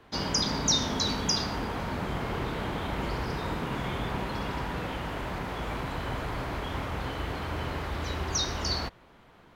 Morning forest near river and train 2
Sound of spring morning in forest. Birds are singing. A river flows nearby and a train runs in distance.